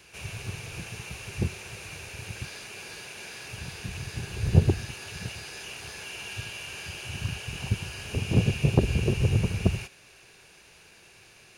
Summer Morning
When the air is dry and hot, insects (that I believe are cicadas) chirp loudly from every direction while being too small for anyone to spot. Their sound, to me, is a sign and reminder of the hot, dry air of Australian summer.